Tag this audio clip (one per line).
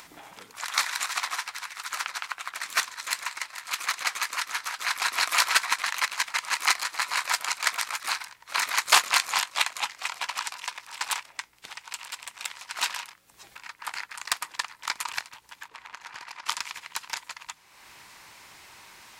audio-technicaa
cali
diseo-de-medios-interactivos
estudio
revolverdmi